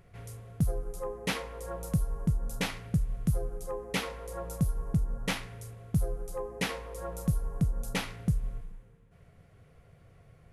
Made on FL studio 11
samples taken from "Producers Kit" downloaded separately.
Written and Produced by: Lord Mastereo
Keep it chaste!
1love_NLW